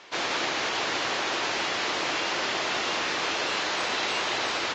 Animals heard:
Golden-crowned Kinglet, Red-breasted Nuthatch